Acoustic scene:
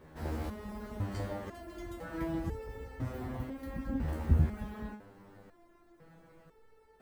residential area